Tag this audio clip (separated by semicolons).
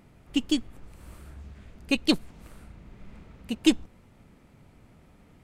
City; Leeuwarden; Time